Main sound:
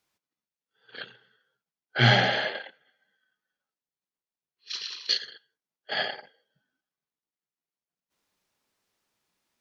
sigh